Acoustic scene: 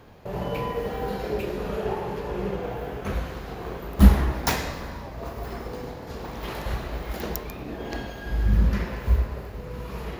elevator